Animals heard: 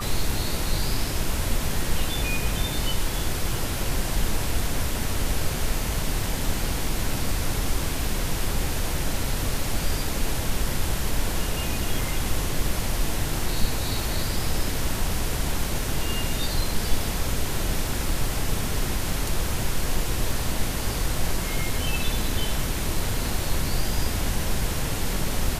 Black-throated Blue Warbler, Hermit Thrush